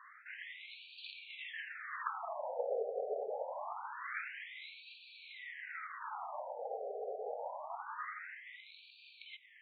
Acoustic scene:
residential area